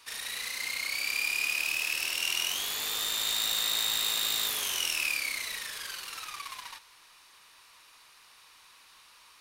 Cheap Black & Decker jigsaw being used in the air (not cutting any material) at various speeds. A good "rev up" sound. Recorded with a Neumann TL103 through a MOTU 828MkII.